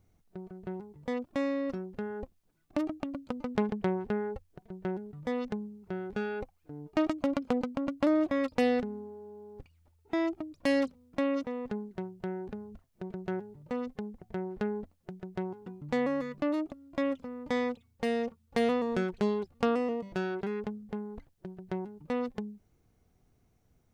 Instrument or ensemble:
acoustic guitar